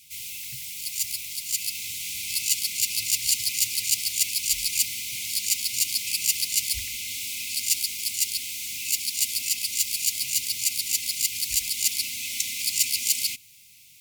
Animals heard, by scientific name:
Tessellana tessellata